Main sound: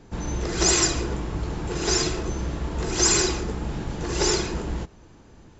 slide rail